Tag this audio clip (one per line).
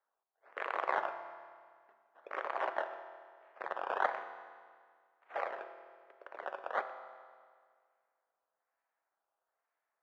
Foley
hairbrush
hygiene
morning-routine
onesoundperday2018